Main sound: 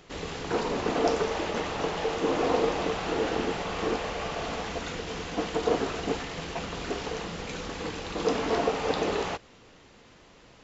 pump